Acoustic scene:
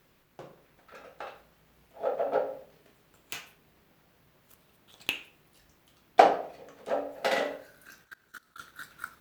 restroom